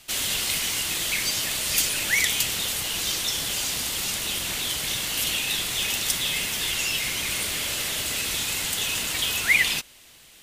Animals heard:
Black-tailed Oriole